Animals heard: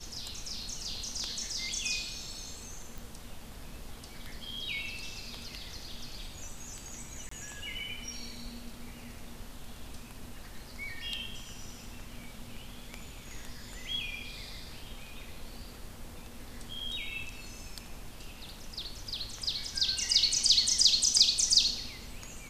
Black-and-white Warbler, Brown Creeper, Ovenbird, Rose-breasted Grosbeak, Wood Thrush